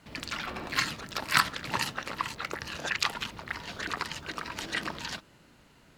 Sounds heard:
livestock and farm animals and working animals, animal